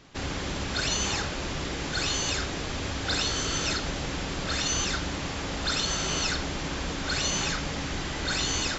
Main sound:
slide rail